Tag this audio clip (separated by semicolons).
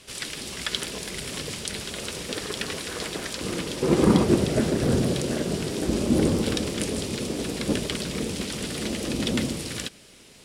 field-recording; rain; thunder-storm; weather